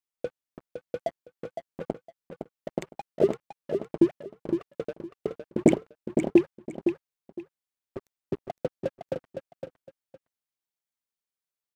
A hydrophone recording of air bubbles being blown through a Plastic tube underwater.Title denotes diameter of tube. DIY Panasonic WM-61A hydrophones > FEL battery pre-amp > Zoom H2 line-in.